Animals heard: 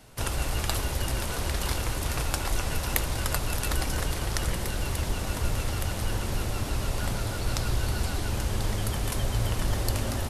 Blue Jay